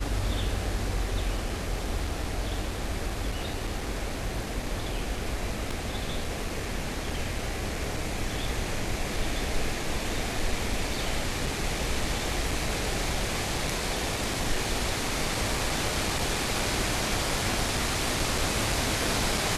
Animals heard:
Red-eyed Vireo